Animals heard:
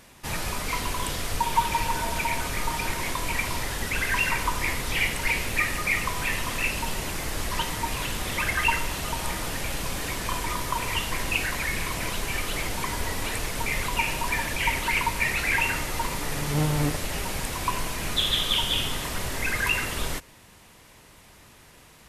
Yellow-whiskered Greenbul